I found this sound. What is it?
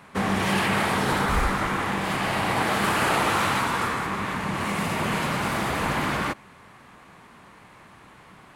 cars passing on busy avenue